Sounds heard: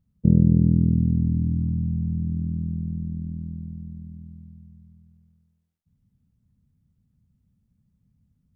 bass guitar, guitar, plucked string instrument, musical instrument, music